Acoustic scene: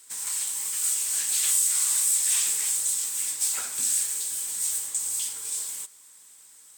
restroom